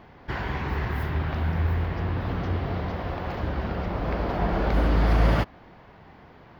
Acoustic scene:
street